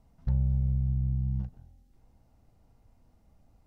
Bass Guitar C2 [RAW]
Some random notes.
Recorded into Cubase using a 4-string Squier Jazz Bass and a Behringer ULTRAGAIN DIGITAL ADA8200 converter.
Cut in ocenaudio.
It's always nice to hear what projects you use these sounds for.